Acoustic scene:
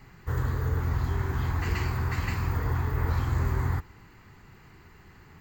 park